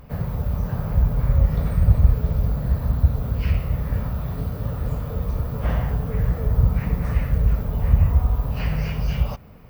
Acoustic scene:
residential area